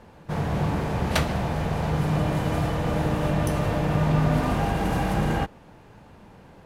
Beijing Subway (China)
Field-recording of the sound inside the subway of Beijing (August, 2018).
recording, field-recording, metro